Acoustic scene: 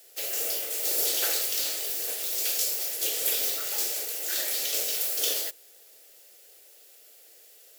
restroom